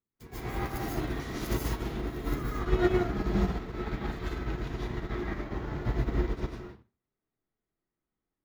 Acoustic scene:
residential area